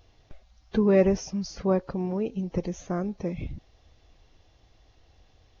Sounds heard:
human voice